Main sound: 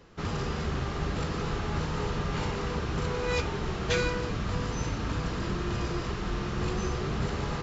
slide rail